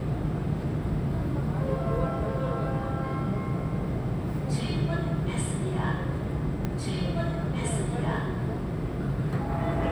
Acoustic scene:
subway